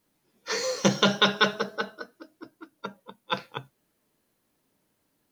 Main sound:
laughter